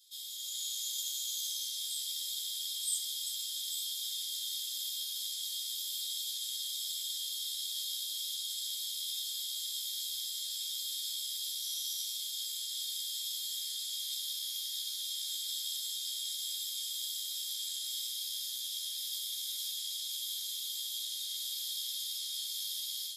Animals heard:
Cedar Waxwing, Downy Woodpecker